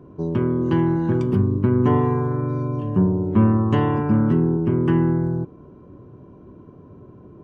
Rock Anthem Intro
This sound is a solo classical guitar rhythm. On the second loop a human humming sound is added.
classic, rock, rythem